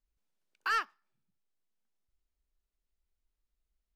Pain scream girl
666moviescreams, scream, agony, pain, girl, woman